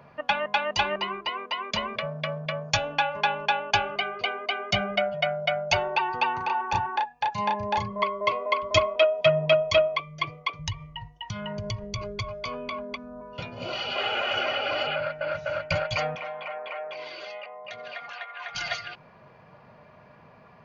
playing with a box micro contact